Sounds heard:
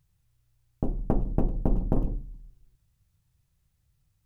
knock, door, domestic sounds and home sounds